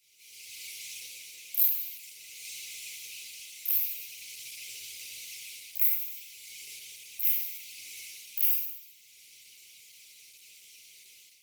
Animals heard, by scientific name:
Phaneroptera nana